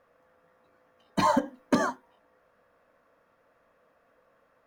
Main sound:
cough